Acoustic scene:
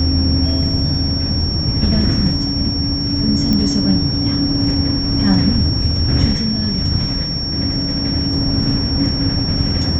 bus